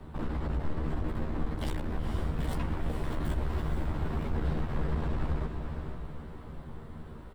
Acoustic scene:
residential area